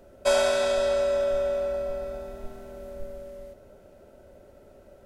open hat 1
Individual percussive hits recorded live from my Tama Drum Kit